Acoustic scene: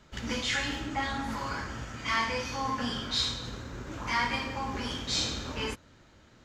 subway station